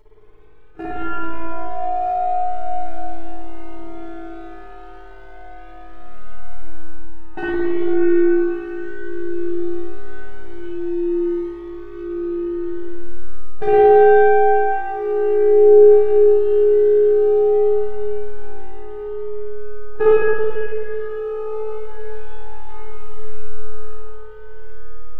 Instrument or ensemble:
electric guitar